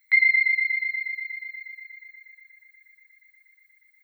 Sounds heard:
piano, keyboard (musical), musical instrument, music